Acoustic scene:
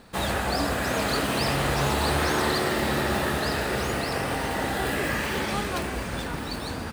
residential area